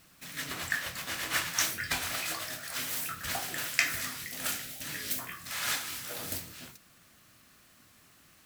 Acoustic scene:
restroom